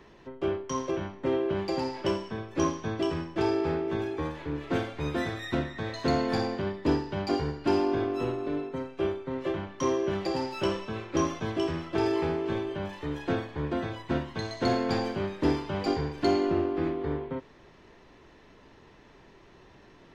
Rogue Strings Rag
Dominic is weird. He can usually keep it together. Not today.
Although I'm always interested in hearing new projects using this loop!
cartoon, chaos, fragment, insane, insanity, motif, music, piano, rag, ragtime, rogue, strings, weird, xylophone